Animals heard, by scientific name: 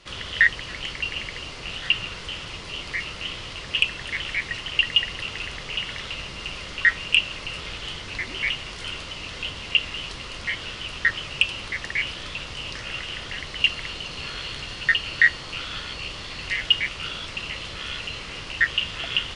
Boana bischoffi, Elachistocleis bicolor, Leptodactylus latrans, Scinax perereca, Sphaenorhynchus surdus